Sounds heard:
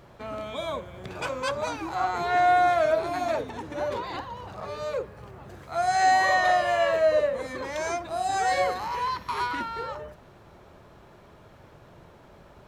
cheering, human group actions